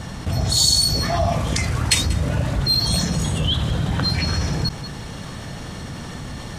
Registro de paisaje sonoro para el proyecto SIAS UAN en la ciudad de Palmira.
registro realizado como Toma No 04-reja metalica Calle 30 Carreras 24 y 25.
Registro realizado por Juan Carlos Floyd Llanos con un Iphone 6 entre las 11:30 am y 12:00m el dia 21 de noviembre de 2.019
Sounds, No, Of